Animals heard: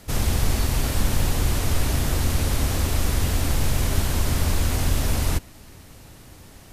Black-throated Green Warbler